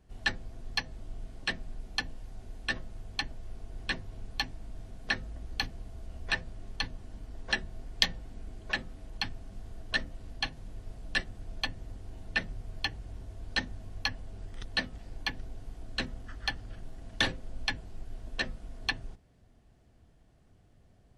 Grandads Wall Clock c1926
A recording of my grandfather's old pendulum wall clock, made in about 1926. The mechanism is worn and ticks unevenly, with occasional clunks from damaged cogwheel teeth. Recorded from inside the case, it is entirely unedited so contains slight ambient noise.
Old-clock, Pendulum-clock, uneven-tick, Wall-clock, worn-clock